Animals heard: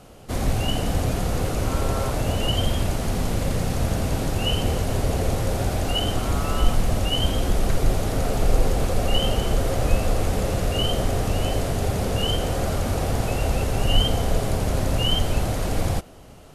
unidentified bird